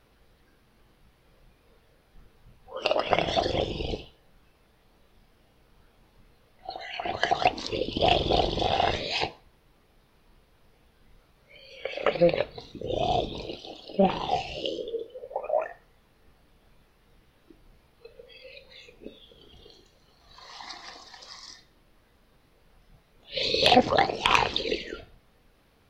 I recorded myself gurgling on some refreshing cold water, then I edited it with some distortion and low-pass filters.
This is actually 10 different gurgle sounds. You may use any combination freely. Credit to me is optional.